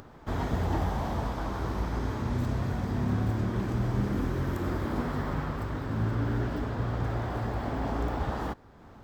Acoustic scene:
street